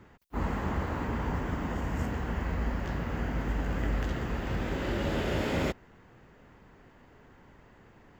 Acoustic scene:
street